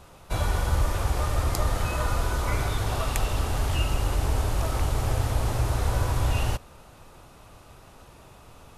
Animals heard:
Canada Goose, Common Grackle